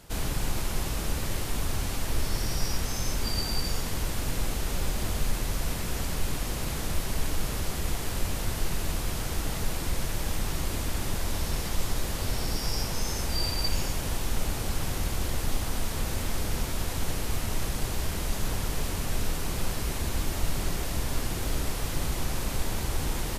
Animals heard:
Black-throated Green Warbler